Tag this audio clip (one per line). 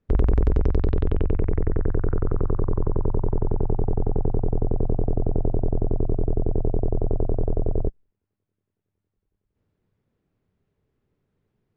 deckardsdream
synthetizer
single-note
midi-note-2
analogue
multisample
midi-velocity-90
D-1
cs80
synth
ddrm